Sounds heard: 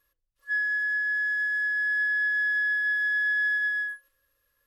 wind instrument and woodwind instrument, musical instrument, music